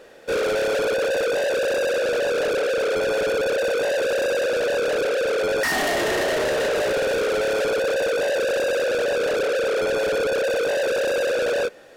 Distorted sin wave scream 1 [LOUD]
sine, distortion, vst, sfx, flstudio, noisy, distorted, loud, experimental, hardcore, gabber, noise, dark, hard, processed